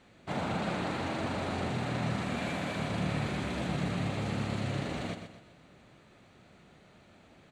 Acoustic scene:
street